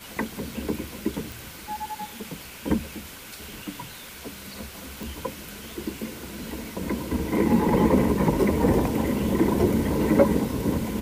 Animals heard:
Tropical Boubou